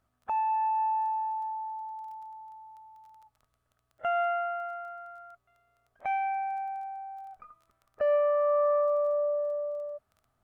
Electric Guitar Single Notes Direct into Avalon M5
Telecaster recorded directly through an Avalon M5 into an Apogee Duet
preamp, studio, duet, electric-guitar, avalon, m5